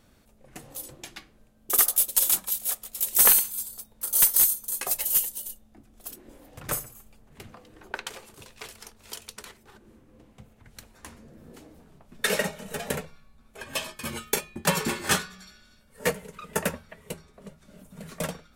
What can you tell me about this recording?
The sound of someone movin cutlery ZOOM H5